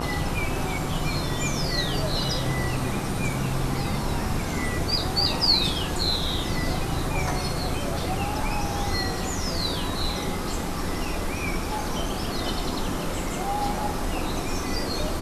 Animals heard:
Rufous-collared Sparrow, Yellow-backed Oriole